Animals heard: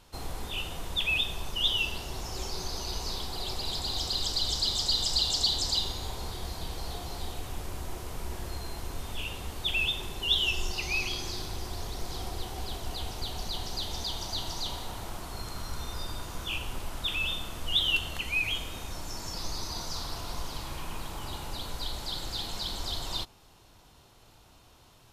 Black-capped Chickadee, Black-throated Green Warbler, Chestnut-sided Warbler, Ovenbird, Scarlet Tanager